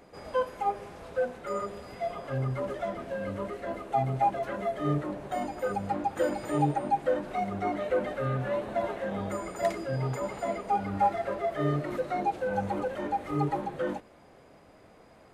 Street organ playing a popular tune in a big wharf hall during a harbour fair in Vlissingen, Netherlands. Zoom H4n